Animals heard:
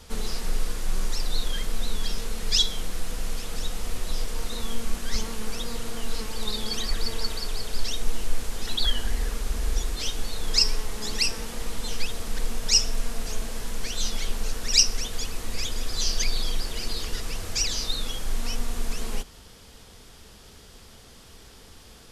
Hawaii Amakihi